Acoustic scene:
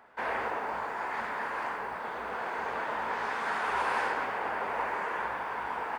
street